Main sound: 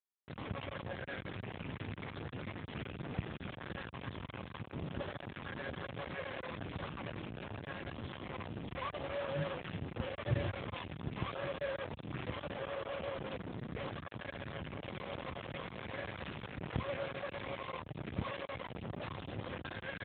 mosquito